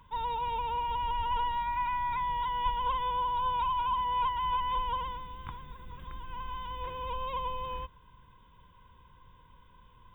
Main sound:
mosquito